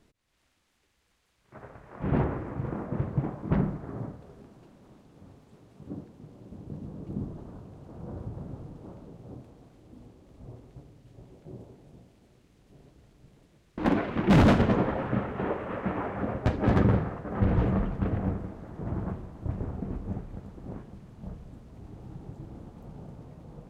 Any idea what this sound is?
Three different close-by lightning strikes with background rain. Recorded with Rode NT4 and RME fireface pre-amp and converter. There is a slight distortion but I think it adds to the dramatic effect. The sound pressure of the close-by strikes took me by surprise. Recorded July 5, Utrecht, Netherlands.